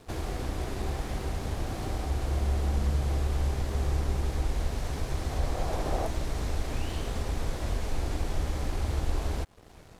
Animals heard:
Great Crested Flycatcher